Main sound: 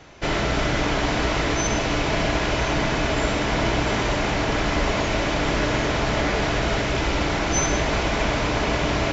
fan